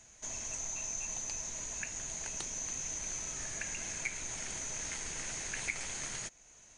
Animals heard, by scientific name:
Leptodactylus podicipinus, Pithecopus azureus